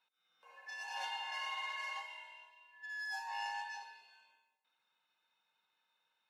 Using the tip of a drumstick to slide across a cymbal to create these sounds. Very strange and nasty inharmonics grow.
Beautiful.